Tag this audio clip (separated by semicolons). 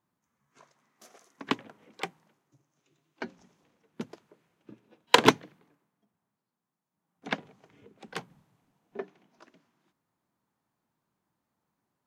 open; door; footsteps; close